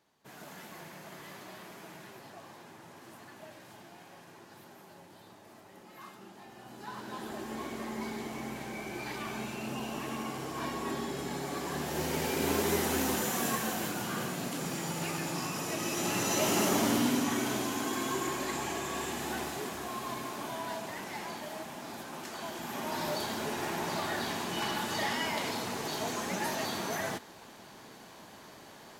The sounds of a residential street in Brooklyn, NY after a rain shower.